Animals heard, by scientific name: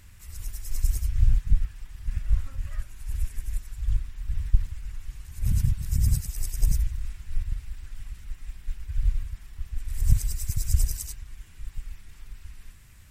Pseudochorthippus parallelus